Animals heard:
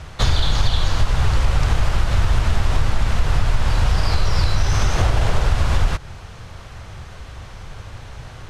Black-throated Blue Warbler, Ovenbird